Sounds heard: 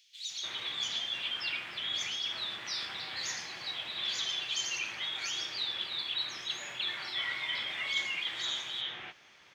bird vocalization and bird call and bird song, bird, wild animals, animal